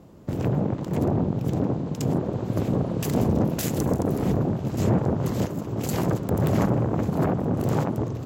Walking on a windy day at Camber Sands
The recording consists of me taking a walk on a windy day at Camber Sands, East Sussex. Sounds of footsteps, seawaves and the wind can be heard. This recording is one of a series undertaken for 24/7 Nature Radio.
Stephen Palmer.